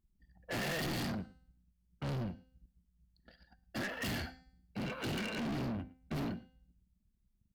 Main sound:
throat clearing